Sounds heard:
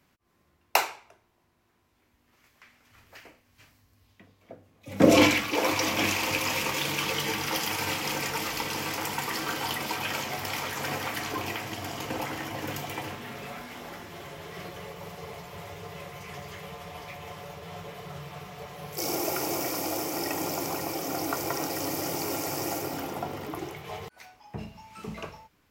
footsteps, light switch, phone ringing, running water, toilet flushing